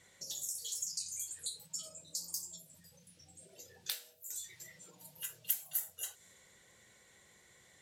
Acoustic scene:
restroom